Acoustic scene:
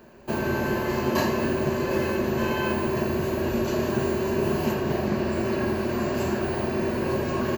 cafe